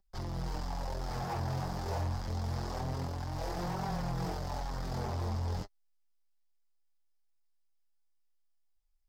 multisampled Reese made with Massive+Cyanphase Vdist+various other stuff
processed, hard, distorted, reese